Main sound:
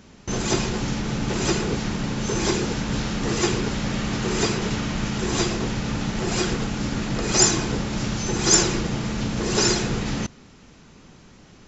slide rail